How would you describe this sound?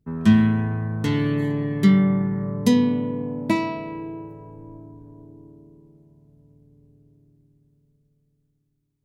Flamenco Open Strings
Flamenco guitarist just prior to asking why I wanted the open strings played.
acoustic-guitar, flamenco, guitar, instrument, instrumental, nylon-strings, stereo, strings